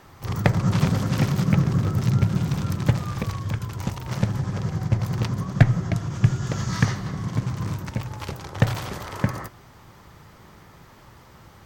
200213 Escola Projecte Ciutat del Futur
20-02-13 Escola Projecte
History of an action that occurs in a future city. Foot step sounds surrounded by future city sounds like motors and propellants. Starts to rain. The rain increases and the footsteps accelerate until the character arrives home and a robotic voice says welcome home.
ciutat, MTG, city, Phonos, futur, future